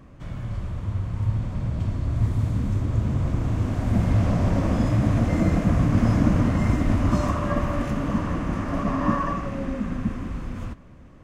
train-by1
Street noise of Coolidge Corner with a T train passing by.Recorded using 2 omni's spaced 1 foot apart.
boston, mbta, subway